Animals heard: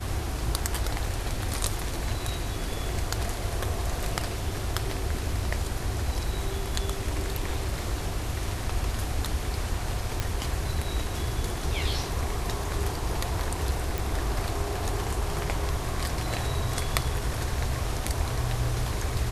Black-capped Chickadee, Gray Catbird